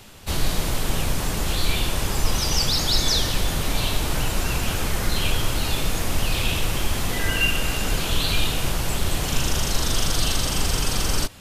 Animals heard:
American Crow, Blackburnian Warbler, Chestnut-sided Warbler, Red Squirrel, Red-eyed Vireo, Wood Thrush